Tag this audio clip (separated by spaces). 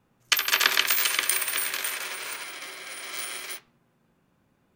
change clink coin coins drop dropping fall money plunk